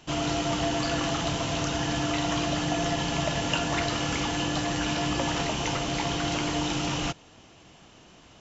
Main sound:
pump